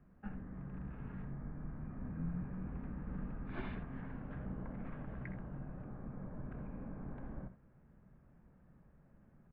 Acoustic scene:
car